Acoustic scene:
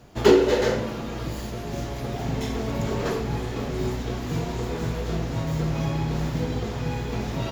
cafe